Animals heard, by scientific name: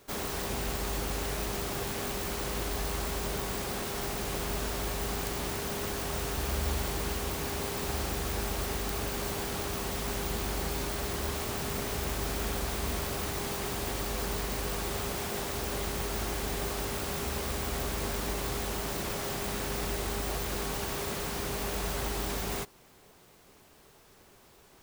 Poecilimon hamatus